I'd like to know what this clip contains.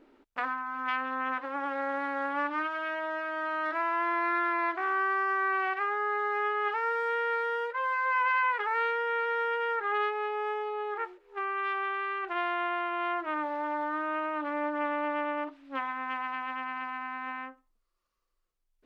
Trumpet - B natural minor - bad-pitch
Part of the Good-sounds dataset of monophonic instrumental sounds.
instrument::trumpet
note::B
good-sounds-id::7448
mode::natural minor
Intentionally played as an example of bad-pitch
minor, trumpet, good-sounds, scale, neumann-U87, Bnatural